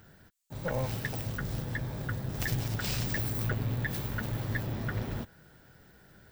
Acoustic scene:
car